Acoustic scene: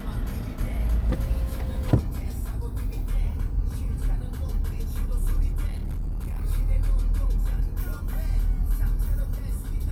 car